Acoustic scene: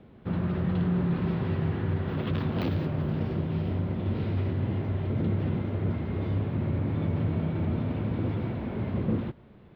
bus